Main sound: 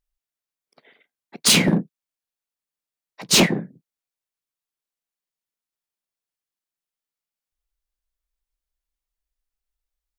sneeze